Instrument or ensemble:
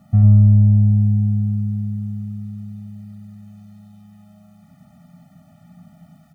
piano